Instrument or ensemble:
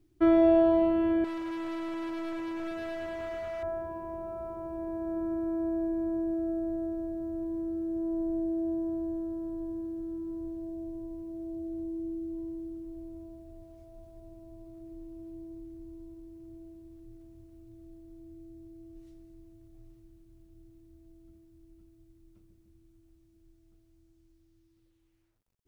grand piano